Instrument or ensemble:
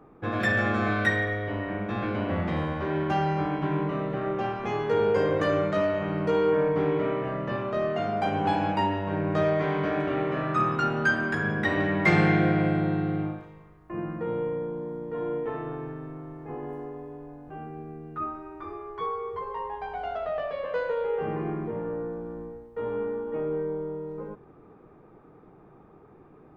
solo piano